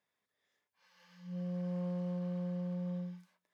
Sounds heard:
wind instrument and woodwind instrument, musical instrument, music